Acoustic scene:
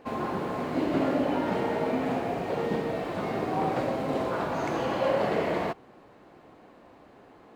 subway station